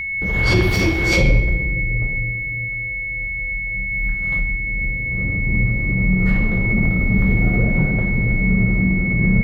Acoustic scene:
elevator